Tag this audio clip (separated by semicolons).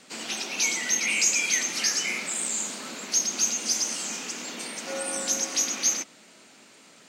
ambiance; birds; city; field-recording; singing; summer